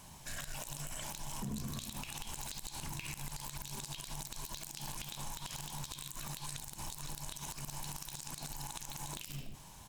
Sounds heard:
sink (filling or washing), domestic sounds and home sounds